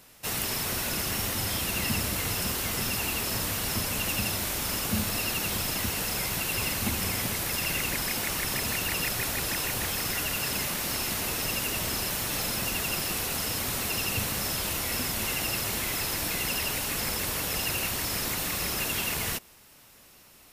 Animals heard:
Slender-tailed Nightjar